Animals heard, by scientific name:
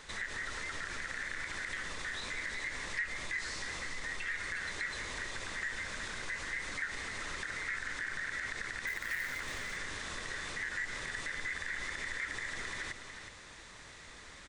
Boana bischoffi, Boana leptolineata